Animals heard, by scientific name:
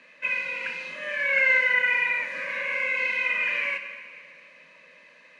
Leptodactylus podicipinus, Physalaemus albonotatus